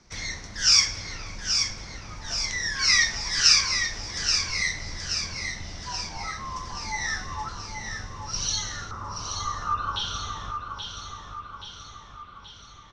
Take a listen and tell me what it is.
Australian Magpies morning song, as well as other birds.
Recorded on Zoom H1